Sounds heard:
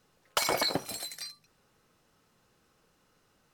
shatter, glass